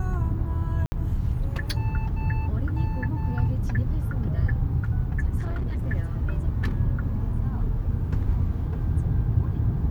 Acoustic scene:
car